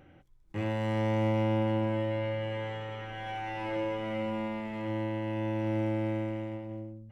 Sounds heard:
bowed string instrument, musical instrument, music